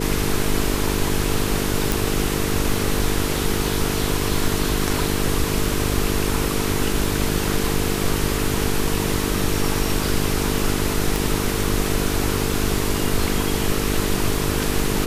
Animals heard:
Black-throated Green Warbler, Hermit Thrush, Ovenbird